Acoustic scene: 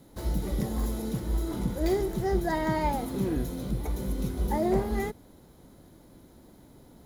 restaurant